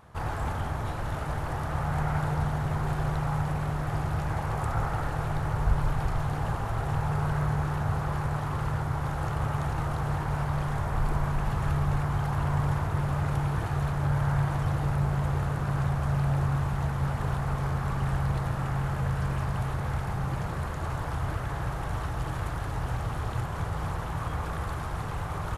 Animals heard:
Song Sparrow